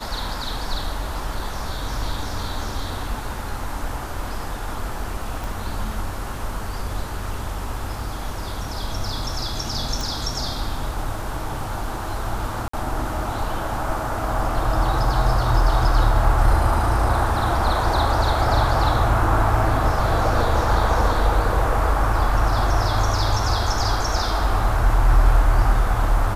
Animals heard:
Ovenbird, Red Squirrel, Red-eyed Vireo